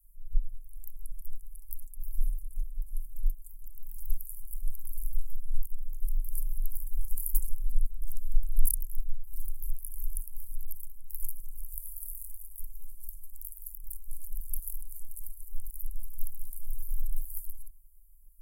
mud squish
I recorded my hands sloshing around in wet mud at a very close range. The sound could work for any variety of wet, squishy noises. Created for a personal video project but I thought I would share. Recorded on a ZOOM mic at 4800 Hz
dirty, slug, outdoor, wet, mud, squirt, dirt, hands, woods, squish, nature, squash, organic, slimy, muck